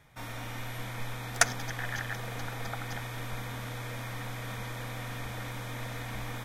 Hard Drive start/ide/stop
Sound of a external hard drive spinning up then idling for a moment and then shutting down.
No processing has been applied.
disk, hard-drive, hdd, motor, spin, whirr